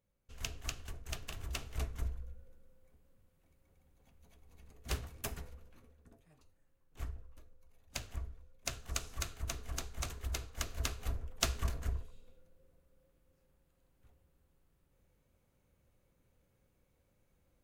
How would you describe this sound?
Recorded myself typing on an old typewriter using a Tascam DR07
old, typewriter, typing